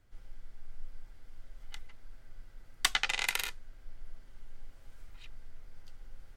4-Sided Die Rolled on Wood Table
A plastic 4-sided die rolled on a wooden table.
wood, die